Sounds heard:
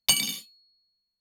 cutlery and silverware, dishes and pots and pans, domestic sounds and home sounds